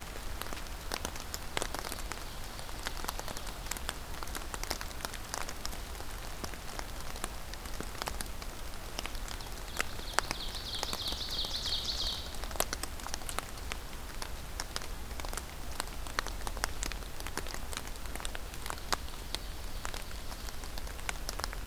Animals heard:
Ovenbird